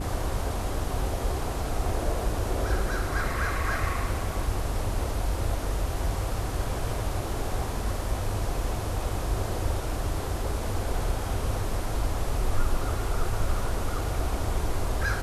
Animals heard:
American Crow